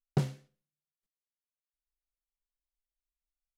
Snare - sample from handmade Highwood Kit, recorded with a Shure SM57 [top] Rode NT5
drum, highwood, snare